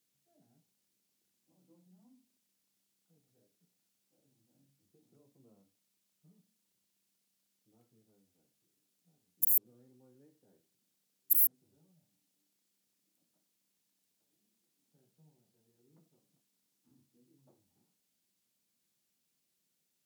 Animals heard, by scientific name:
Ephippiger diurnus